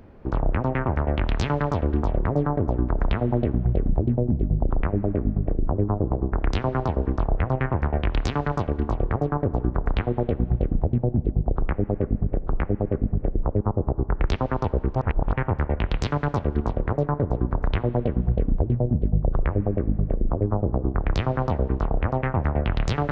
Trance Lead 140-bpm
lead, bpm, sound, 140, trance